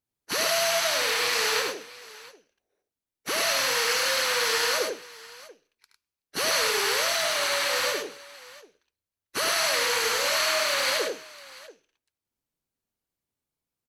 Straight die grinder - Atlas Copco g2412 - Grind 4
Atlas Copco g2412 straight die grinder grinding steel four times.
crafts, pneumatic-tools, 80bpm, motor, pneumatic, tools, work, 4bar, grind, straight-die-grinder, atlas-copco, metalwork, air-pressure, labor